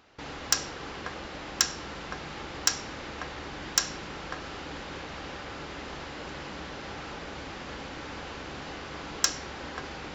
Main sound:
valve